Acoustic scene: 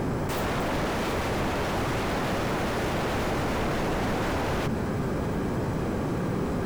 subway